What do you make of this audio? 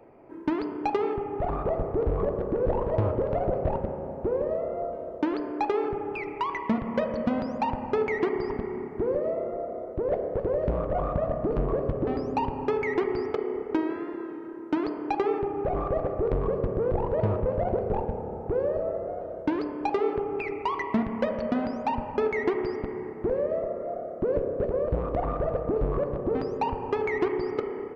Random repetition RAW
Korg Monotribe processed by a Doepfer A-100. (BBD and A-199 Spring Reverb)
The clock source is semi-randomized by an LFO and Korg SQ-1.
Recorded with a Zoom H-5 and transcoded with ocenaudio.
nasty, Eurorack, bell, radiophonic, noisy, retro, sound-design, sound, future, Science-Fiction, fx, raw, alien, experimental, modular, sequence, west-coast, synthesizer, electronic, synth, 70s, weird, sci-fi, 60s, random